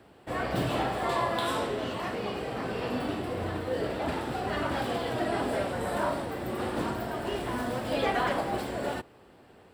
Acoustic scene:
crowded indoor